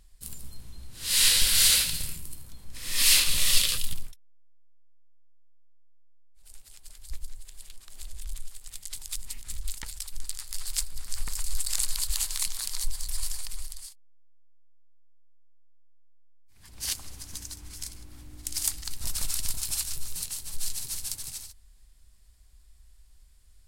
13 sand in a bucket
CZ, Czech, Panska, Pansk